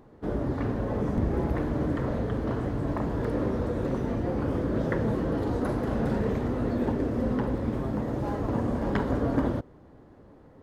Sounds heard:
crowd, human group actions